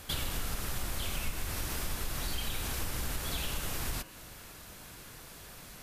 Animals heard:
Red-eyed Vireo